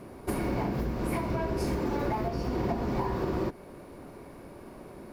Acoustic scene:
subway